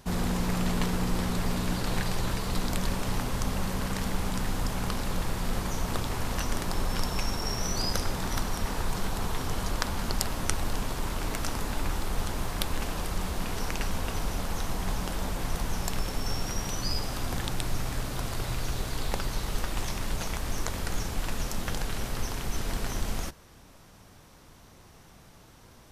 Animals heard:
Black-throated Green Warbler, Ovenbird, Red Squirrel